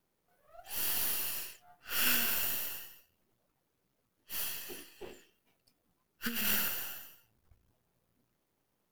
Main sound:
sigh